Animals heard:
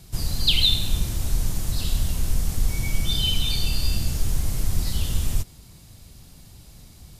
Blue-headed Vireo, Hermit Thrush, Red-eyed Vireo